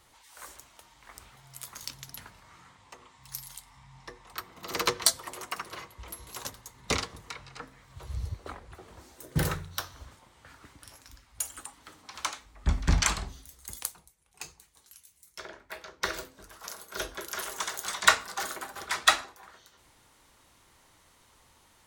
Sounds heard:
door open close, footsteps, keychain, light switch